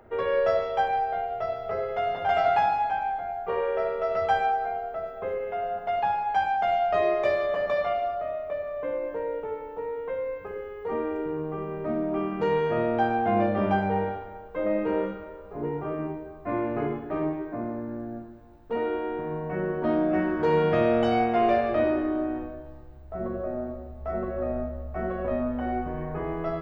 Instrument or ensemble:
solo piano